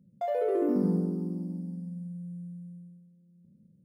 harp-motif3
A short harp motif that can be used for notification sounds in your app.